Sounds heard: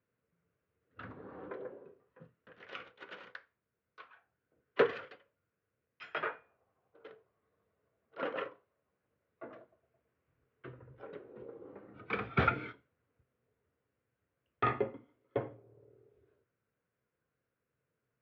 cutlery dishes, wardrobe drawer open close